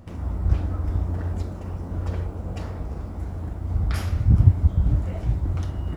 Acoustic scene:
residential area